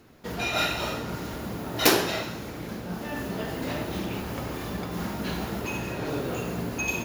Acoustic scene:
restaurant